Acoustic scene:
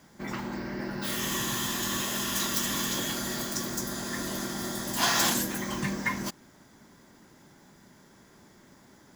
restroom